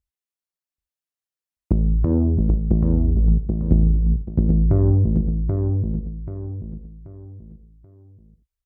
Winter Bass 6
jazz, music, jazzy